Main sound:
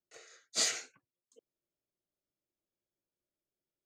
sneeze